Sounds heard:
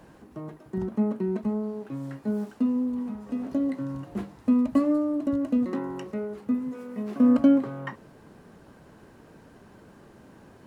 guitar, plucked string instrument, musical instrument, music